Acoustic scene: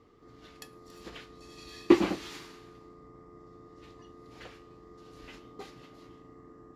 kitchen